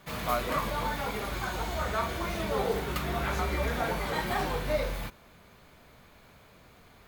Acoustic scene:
crowded indoor